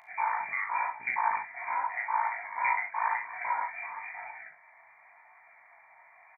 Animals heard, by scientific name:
Boana raniceps, Dendropsophus minutus, Dendropsophus nanus, Phyllomedusa sauvagii, Scinax fuscovarius